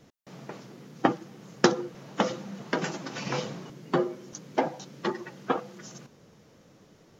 Footsteps on stairs 01
Walking up and down metal stairs.